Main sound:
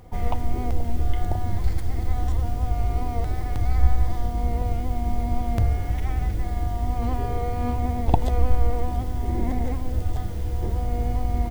mosquito